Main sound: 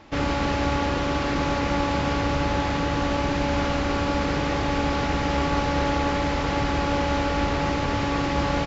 fan